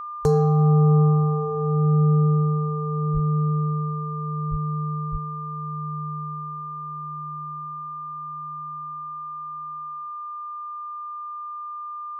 Very simply, a metal salad spinner, pinged by my finger.
bell, hit, metallic